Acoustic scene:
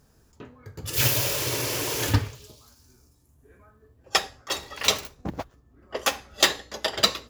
kitchen